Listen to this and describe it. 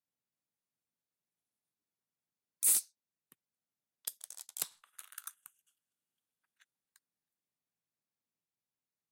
Opening a soda can
soda-tab, opening-soda-can, pop-a-top